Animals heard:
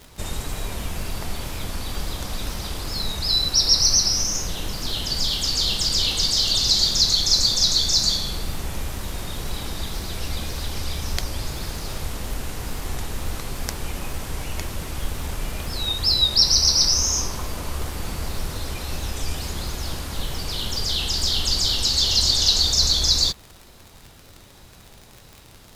Black-throated Blue Warbler, Chestnut-sided Warbler, Mourning Warbler, Ovenbird, White-throated Sparrow